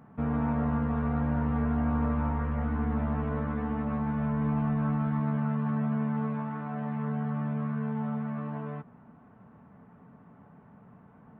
hiss and boo
Ambient pad for a musical soundscape for a production of Antigone
ambient, dark, deep, drone, musical, pad, soundscape